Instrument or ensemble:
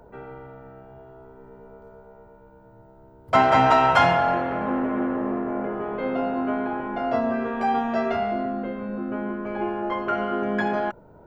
solo piano